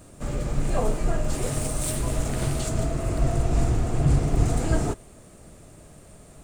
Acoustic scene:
subway